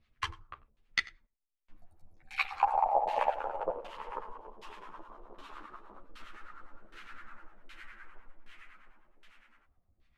Opening can pouring
pouring, coke, pour, opening, open